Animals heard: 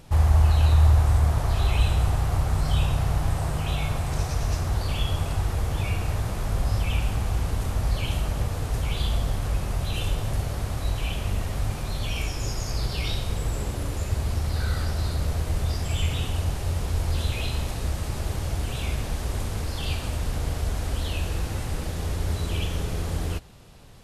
Cedar Waxwing, Common Yellowthroat, Red-eyed Vireo, Yellow Warbler